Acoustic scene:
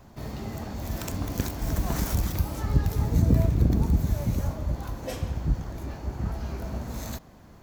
street